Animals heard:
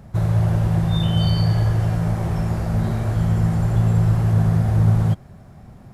Wood Thrush